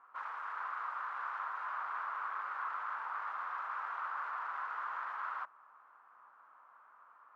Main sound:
lawn mower